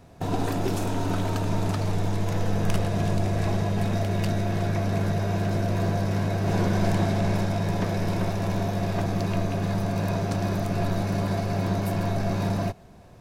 While shooting on location I was able to record some pretty squelchy sounds during a faggot making process.
I couldn't quite get the microphone where I wanted as camera was pretty insistent on not moving but these were recorded using a Sennheiser MKH416 shotgun microphone. A cardioid would've been better as the room had a lot of reverb. Next time maybe...